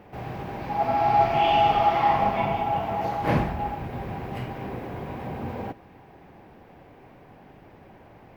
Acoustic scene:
subway